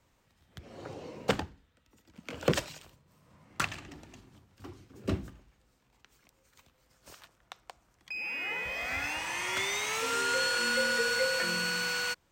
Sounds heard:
door open close, phone ringing, vacuum cleaner